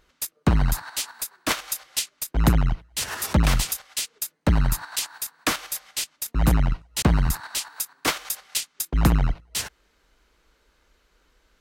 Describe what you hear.
120 BPM Highly Processed Drum Beats